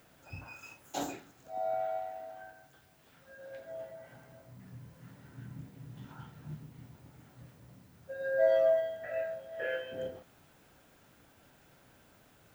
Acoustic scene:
elevator